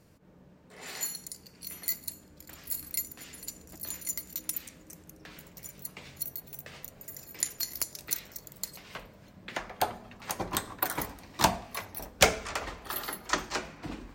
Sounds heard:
door open close, footsteps, keychain